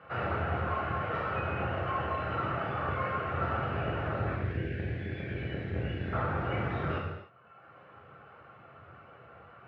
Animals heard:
Canada Goose, Northern Flicker, Red-winged Blackbird